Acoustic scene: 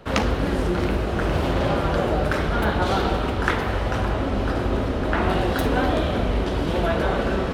crowded indoor